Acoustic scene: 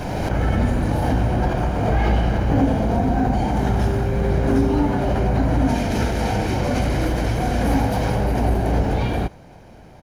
crowded indoor